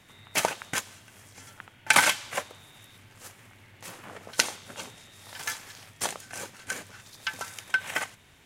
Shovelling gravel and dirt at road cutting, Leith, Tasmania. Recorded on a Marantz PMD 661 with a Rode NT4 at 11:30 pm, 15 Feb 2021.